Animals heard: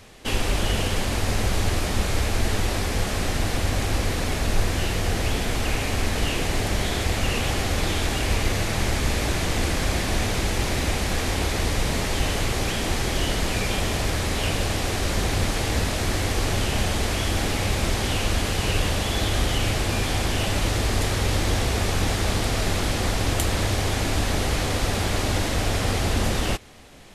Scarlet Tanager